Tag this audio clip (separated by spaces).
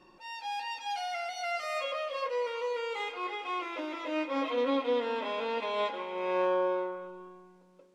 Baroque Phrasing Violin Trills